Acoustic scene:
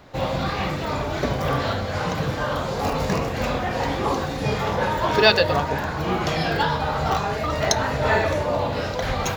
crowded indoor